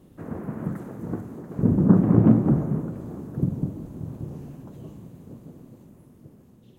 Thunder sound effect 1
Thunder sound recorded with Tascam DR 07 and remastered with Adobe Audition
drip, neighbourhood, strike, weather, nature, water, rolling-thunder, suburb, explosion, lightning, thunder-storm, rumble, thunderstorm, storm, thunder, rain, ambient, field-recording, wind, shower